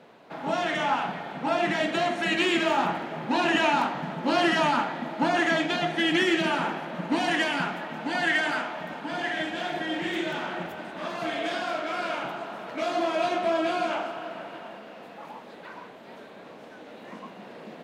people shouting slogans against the government during a demonstration. Recorded in Seville on March 29th 2012, a day of general strike in Spain. Soundman OKM mic capsules into PCM M10 recorder
capitalism, crowd, field-recording, manifestation, people, protest, rights, slogan, spain, spanish, street, strike, worker